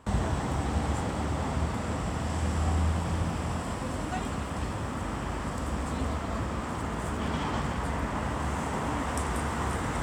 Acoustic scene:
street